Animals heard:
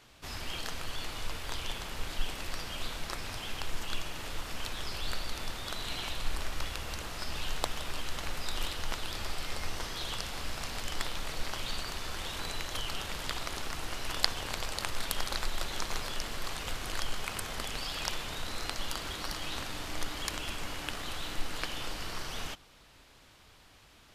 Eastern Wood pewee, Red-eyed Vireo